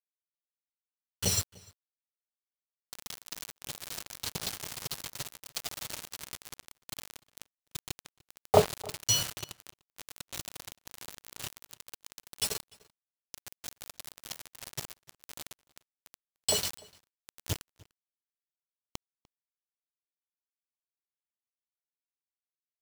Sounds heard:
cutlery dishes, running water